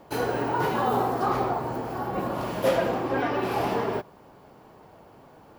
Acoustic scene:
cafe